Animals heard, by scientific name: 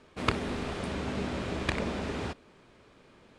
Poecilimon hamatus